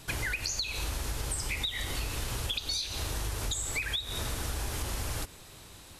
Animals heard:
Gray Catbird